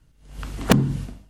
Closing a 64 years old book, hard covered and filled with a very thin kind of paper.
paper, percussive, lofi, loop, noise, household, book